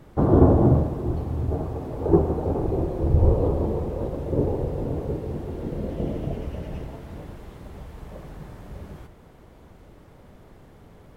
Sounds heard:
thunder, thunderstorm